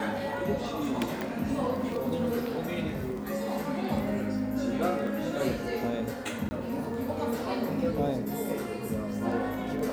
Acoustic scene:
crowded indoor